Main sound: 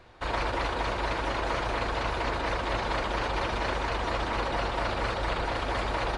bus